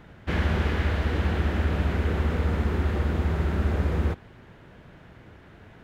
Gueterzug Bremen
a stopped freight train in Bremen, germany, the engine running idle. while the train waits for a green signal, two passenger trains pass. after that the freight train starts. It´s summer (june) and you here birds whistling along.